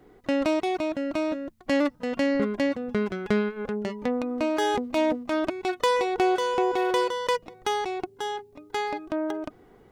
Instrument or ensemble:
acoustic guitar